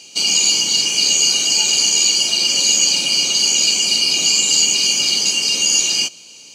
Night/Evening Ambience in Chiang Dao, Thailand
Evening recording outside my bungalow in North Thailand.
ambiance, chiang-dao, crickets, evening, field-recording, nature, night, southeast-asia, thailand